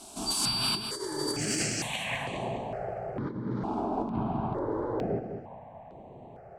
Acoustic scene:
elevator